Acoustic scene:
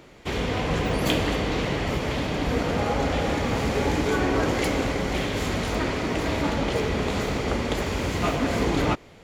subway station